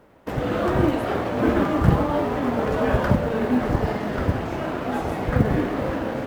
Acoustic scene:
crowded indoor